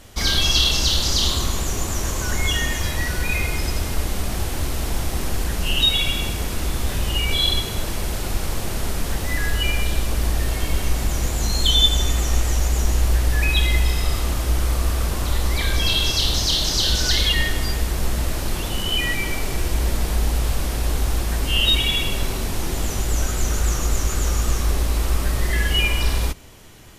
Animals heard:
Black-and-white Warbler, Ovenbird, Wood Thrush